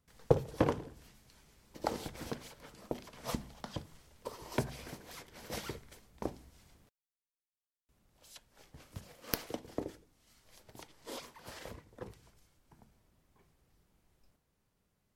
ceramic 15d darkshoes onoff
Putting dark shoes on/off on ceramic tiles. Recorded with a ZOOM H2 in a bathroom of a house, normalized with Audacity.
steps, footsteps